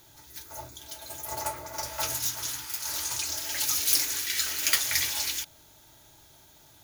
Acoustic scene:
kitchen